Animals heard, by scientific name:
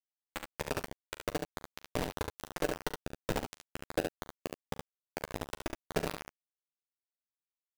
Boana bischoffi, Leptodactylus latrans, Scinax perereca, Sphaenorhynchus surdus